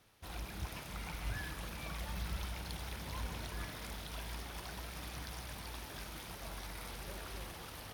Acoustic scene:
park